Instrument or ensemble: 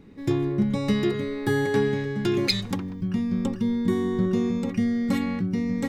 acoustic guitar